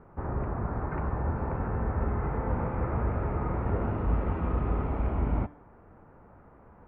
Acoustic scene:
street